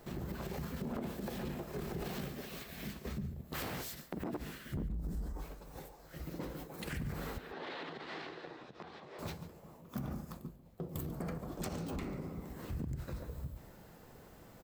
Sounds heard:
door open close